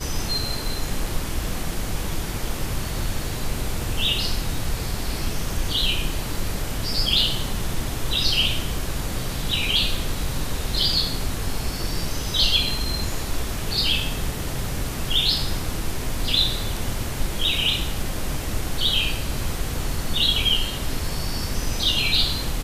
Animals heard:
Black-throated Green Warbler, Red-eyed Vireo